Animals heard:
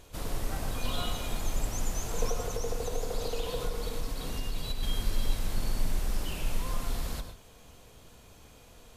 Black-and-white Warbler, Canada Geese, Hermit Thrush, Ovenbird, Pileated Woodpecker, Red-eyed Vireo